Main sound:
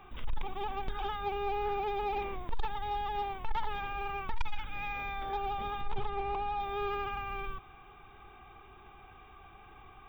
mosquito